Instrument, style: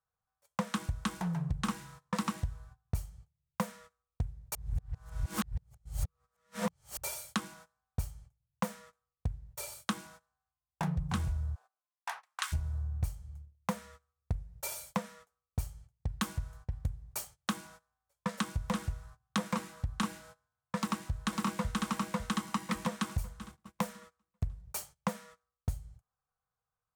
drum kit, funk